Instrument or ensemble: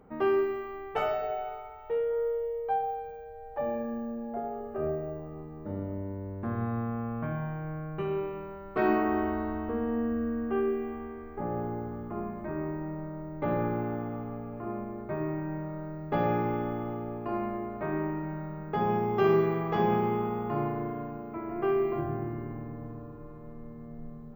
solo piano